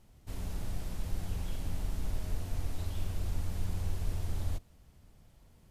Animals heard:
Red-eyed Vireo